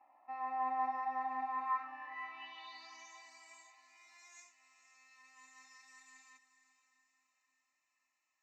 Synthethic Violin
My keyboard Violin sound recorded with Music studio. Short phrase in D-